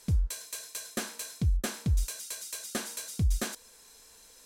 16hh135groove
It was created and exported with the Native Instruments Maschine and its Samples.